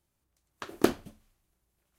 Body falling to floor 5
A body falling hard to a wood floor, natural reverberation present.
collapse, ground, falls, hit, falling, dropping, impact, drop, body, collapsing, floor, fall, collapses